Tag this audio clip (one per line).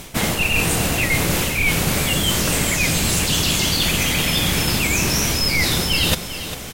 field-recording
brazil
birds
bird
ilha-grande
rio-de-janeiro
morning